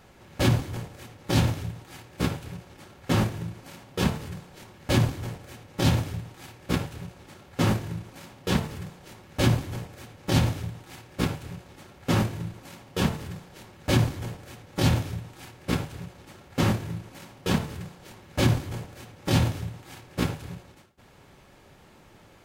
Short bursts of an artificial shovel, hitting what might appear to be hollow wood and gravel. This sound was generated by heavily processing various Pandora PX-5 effects when played through an Epiphone Les Paul Custom and recorded directly into an Audigy 2ZS.